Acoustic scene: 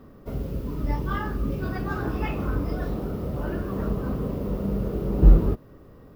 residential area